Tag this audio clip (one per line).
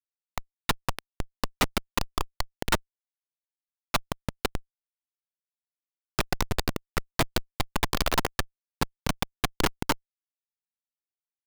write
PC
keyboard
keystroke
typing